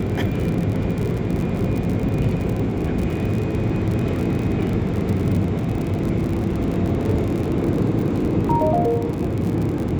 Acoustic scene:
subway